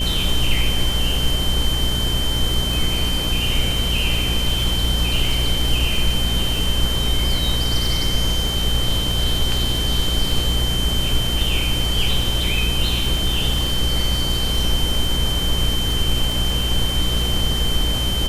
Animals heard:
American Robin, Black-throated Blue Warbler, Black-throated Green Warbler, Blue Jay, Ovenbird, Scarlet Tanager